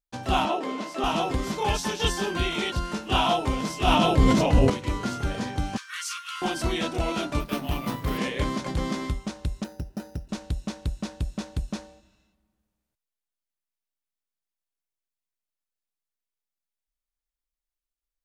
Flowers Flowers (goofy song)
A quirky weird song of dead people singing about flowers. Maybe good for a musical about zombies? ha! I did all the singing voices and also I created the music with my Yamaha keyboard. Mixed it on my roland vs-840
funny, goofy, humor, jolly, joy, laugh, laughter, short, song